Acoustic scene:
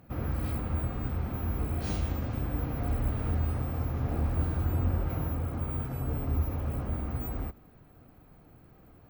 bus